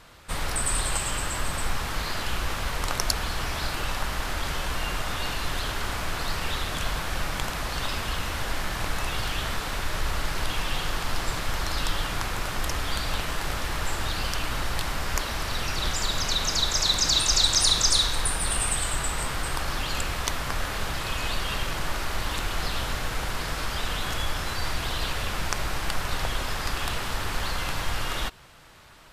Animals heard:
Hermit Thrush, Ovenbird, Red-eyed Vireo, Unknown